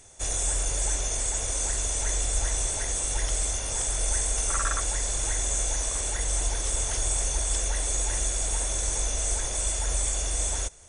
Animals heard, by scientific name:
Leptodactylus notoaktites